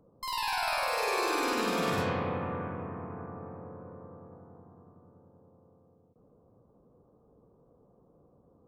36-string downwards glissando on a synthesized autoharp. Made with SoX: